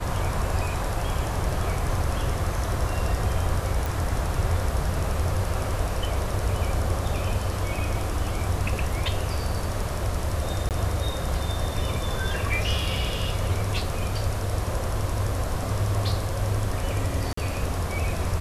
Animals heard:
American Robin, Red-winged Blackbird, Song Sparrow